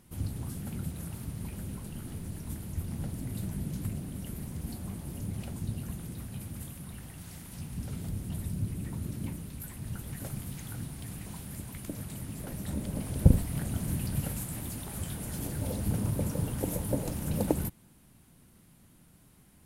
Thunderstorm, light rain
Taken from the Intro of my last music release "Healing Thunder"
thunder, rain, thunderstorm, rainstorm, storm, nature, lightning, field-recording, weather